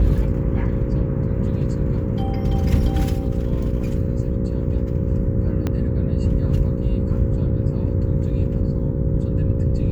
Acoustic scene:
car